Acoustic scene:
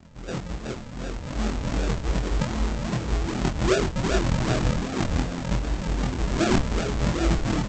restaurant